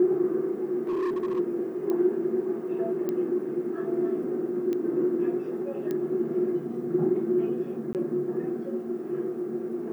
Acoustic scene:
subway